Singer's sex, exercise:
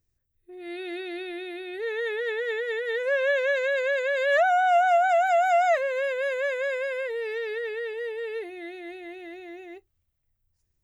female, arpeggios